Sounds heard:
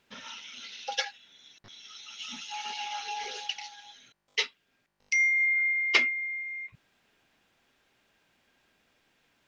coffee machine, phone ringing